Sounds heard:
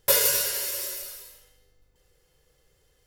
hi-hat, cymbal, percussion, musical instrument, music